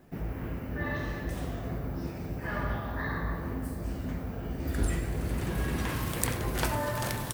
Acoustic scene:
elevator